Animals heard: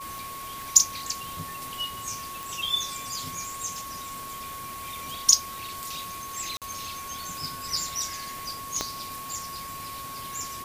Red-faced Crombec, Speckled Mousebird, White-browed Robin-Chat